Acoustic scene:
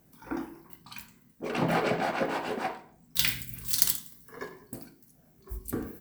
restroom